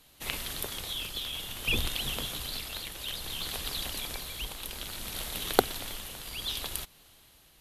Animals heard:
Eurasian Skylark, Hawaii Amakihi